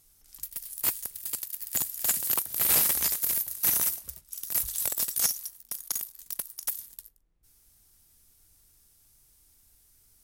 Dropping some seashells from 1 meter from the ground. Recorded indoors with a zoom H1
cash, cash-like, field-recording, foley, Hi-frec, saturated, sea-shell, seashell